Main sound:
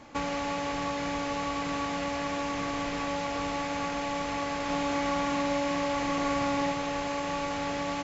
fan